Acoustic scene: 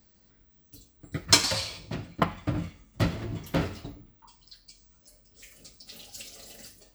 kitchen